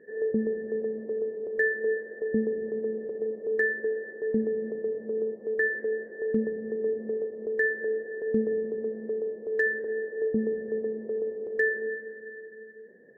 Wind + Light Drops. 120 bpm. Made in LMMS, 11/21/17. Sounds like a submarine found on radar.